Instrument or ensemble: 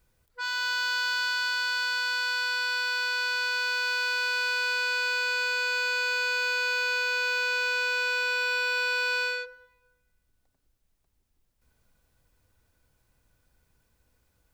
accordion